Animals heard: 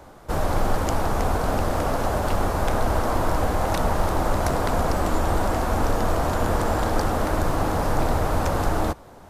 Blackburnian Warbler